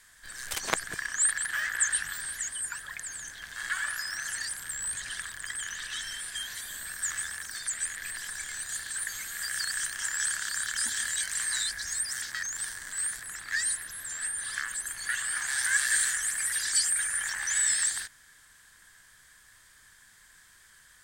Atlantic Spotted Dolphins off the coast of La Gomera, Canary Islands
A large group of Atlantic Spotted Dolphins (Stenella frontalis) recorded during a whale-watching boat trip off the harbour of Valle Gran Rey on the island of La Gomera, Canary Islands, Spain, 2017-03-11. The first part was recorded with a ZOOM2 recorder from the boat, you can hear the dolpins breathing. Then the recording was switched to an underwater hydrophone so you can hear the sounds the animals make.